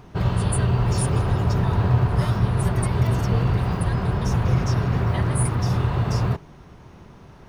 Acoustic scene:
car